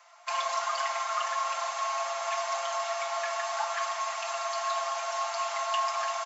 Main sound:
pump